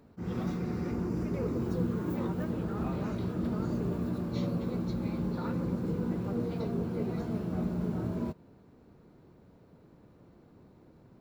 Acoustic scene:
subway